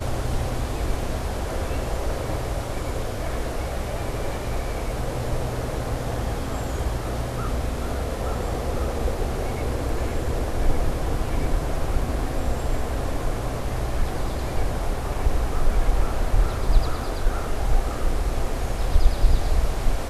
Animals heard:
American Crow, American Goldfinch, Red-winged Blackbird, White-breasted Nuthatch